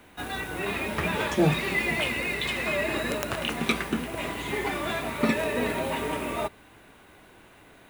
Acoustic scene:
restaurant